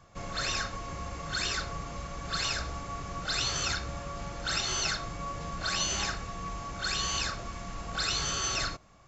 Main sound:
slide rail